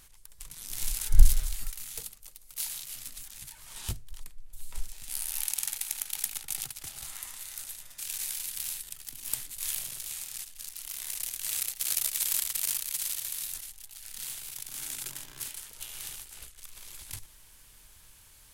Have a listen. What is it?
Basket Creak
Recording of a wicker basket being opened and closed, and stretched. I use this sound effect in animation for natural things growing and stretching, like plants growing quickly
Recorded with a Zoom H4n